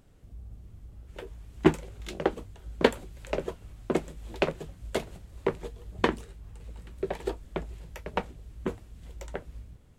Footsteps on Wood Floor